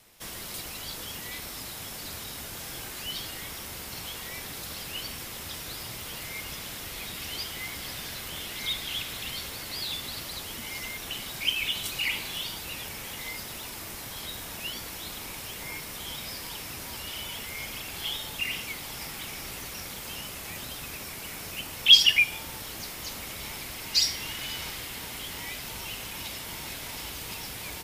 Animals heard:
African Paradise-Flycatcher, Common Bulbul, Superb Starling, White-crested Turaco